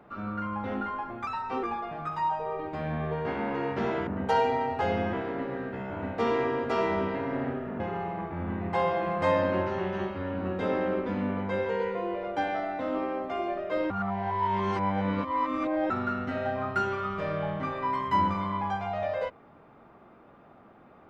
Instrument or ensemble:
solo piano